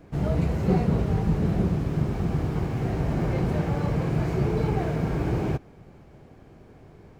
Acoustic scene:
subway